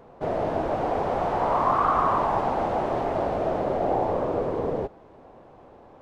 Wind (Artificial)
Artificial wind created with Audacity.
noisy-wind, wind, wind-noise